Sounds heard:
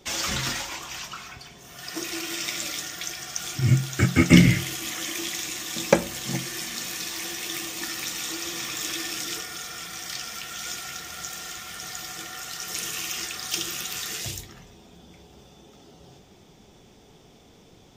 running water, toilet flushing